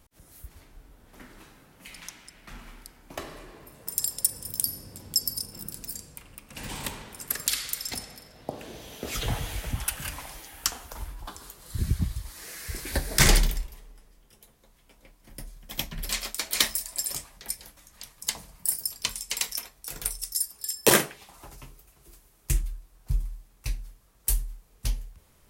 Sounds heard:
door open close, footsteps, keychain